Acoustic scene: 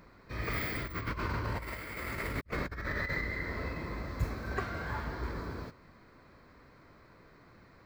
residential area